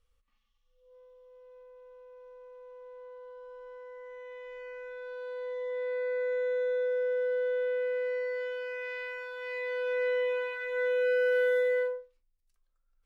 Clarinet - B4 - bad-dynamics-crescendo
Part of the Good-sounds dataset of monophonic instrumental sounds.
instrument::clarinet
note::B
octave::4
midi note::59
good-sounds-id::740
Intentionally played as an example of bad-dynamics-crescendo
clarinet, multisample, B4, neumann-U87, single-note, good-sounds